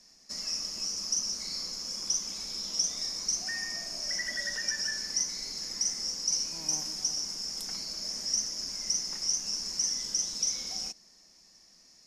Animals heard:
Black-capped Becard, Black-faced Antthrush, Black-tailed Trogon, Dusky-capped Greenlet, Hauxwell's Thrush, Plumbeous Pigeon, Thrush-like Wren, unidentified bird